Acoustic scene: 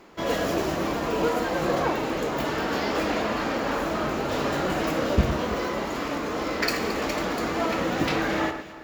crowded indoor